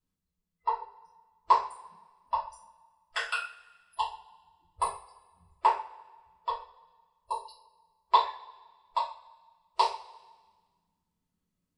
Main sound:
drip